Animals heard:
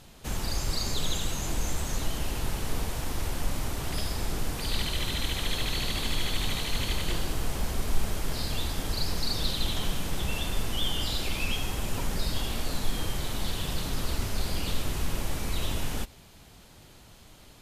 Black-and-white Warbler, Eastern Wood pewee, Hairy Woodpecker, Mourning Warbler, Ovenbird, Red-eyed Vireo, Scarlet Tanager